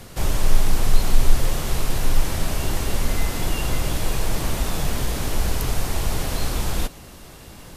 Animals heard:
Hermit Thrush